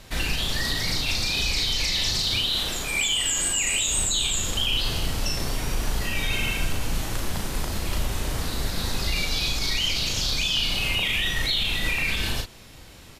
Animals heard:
Black-and-white Warbler, Ovenbird, Rose-breasted Grosbeak, Scarlet Tanager, Wood Thrush